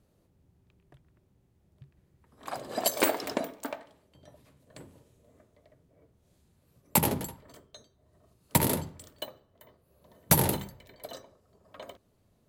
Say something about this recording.
heavy chain 211112-152243
For the 2021 version of Christmas Carol I recorded myself dragging and dropping and rattling a number of heavy chains. During the Marley Scrooge scene I would clip out segments from these recordings for the chain sounds.
carol, dropping